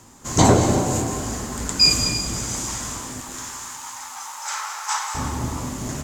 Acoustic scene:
elevator